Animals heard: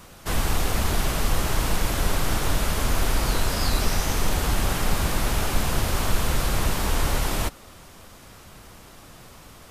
Black-throated Blue Warbler